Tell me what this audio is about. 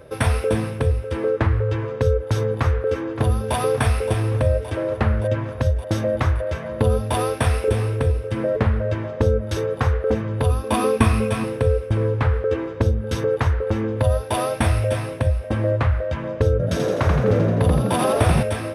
Solomon house loop.
Synths:Ableton live,Silenth1,kontakt.